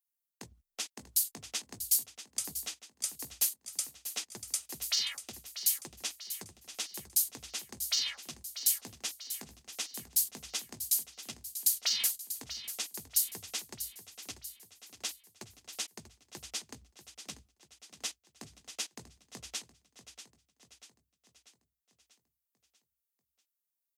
Drums track of Somy